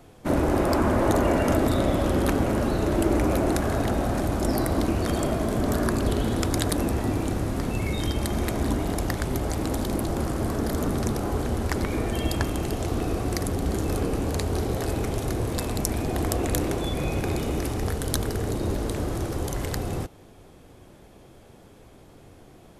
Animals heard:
Blue-headed Vireo, Wood Thrush